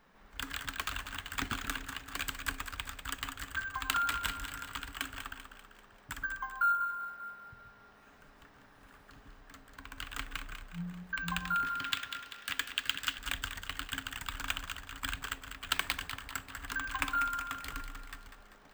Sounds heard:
keyboard typing, phone ringing